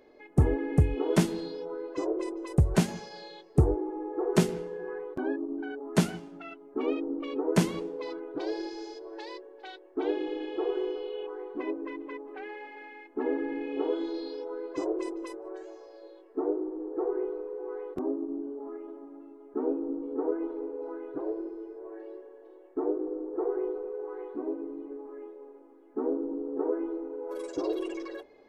Beach drive
A layed back casual soundtrack